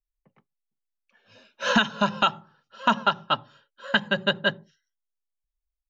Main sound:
laughter